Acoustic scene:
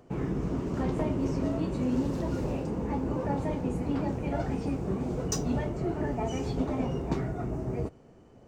subway